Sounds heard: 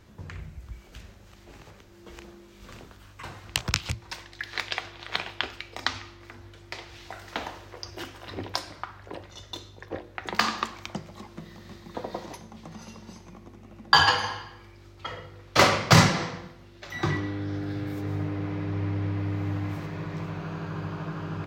cutlery dishes, footsteps, microwave